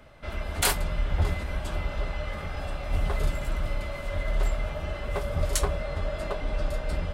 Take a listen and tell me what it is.
Bathing upright in the train toilet while it is moving. Undressing, placing clothes around on suspenders, pouring water into a flask. A body is soaped and washed. Recorded with Tascam DR-40.